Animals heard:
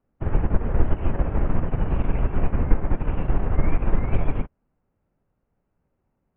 Blue-headed Vireo, Eastern Wood pewee, Red-eyed Vireo, Tufted Titmouse